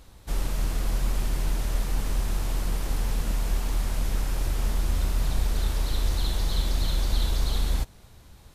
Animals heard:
Black-throated Green Warbler, Ovenbird